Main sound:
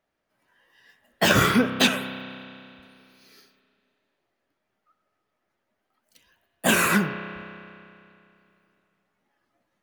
cough